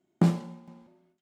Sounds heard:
snare drum, drum, percussion, musical instrument, music